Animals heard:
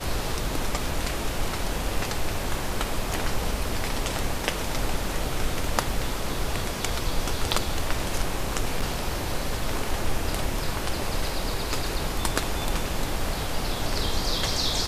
Ovenbird, Song Sparrow